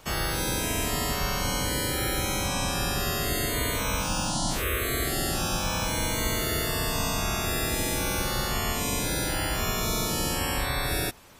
Prey at the alter of the holy quasar and find galactic salvation.